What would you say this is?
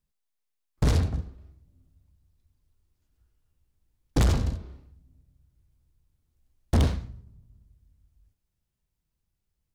door wood hit +window rattle slam bang various
bang, door, hit, rattle, slam, window, wood